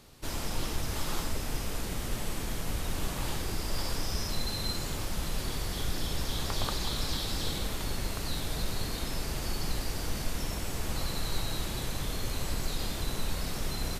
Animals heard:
Black-throated Green Warbler, Ovenbird, Winter Wren